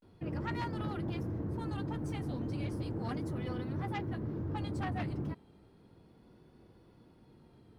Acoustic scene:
car